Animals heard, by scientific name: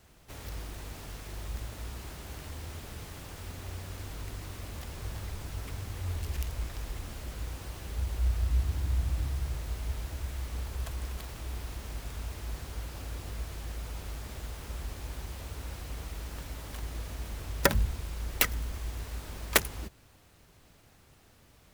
Euthystira brachyptera